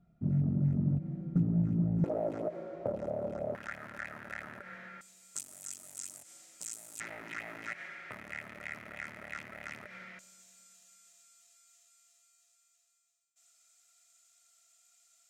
Dark step synth 01
Synth made in caustic 3 on android.